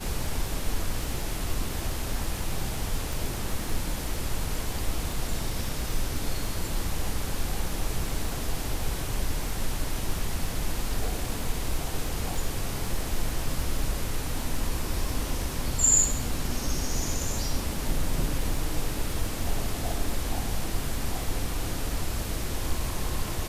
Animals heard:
Black-throated Green Warbler, Brown Creeper, Northern Parula